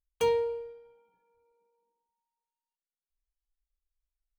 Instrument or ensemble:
harpsichord